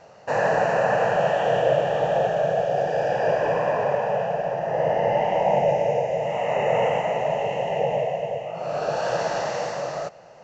horror Ghost sound
I created this sound with my voice in Adobe Audition CC 2017 and then I used the Crowd Chamber plugin to do the ghost effect.
Horror, ghost, haunted